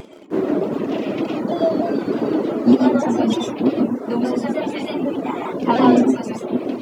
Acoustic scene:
bus